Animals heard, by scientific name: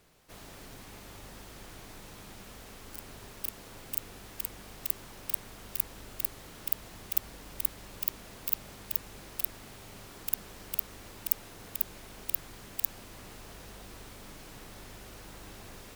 Antaxius spinibrachius